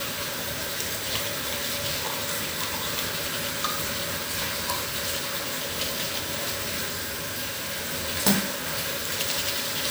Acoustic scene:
restroom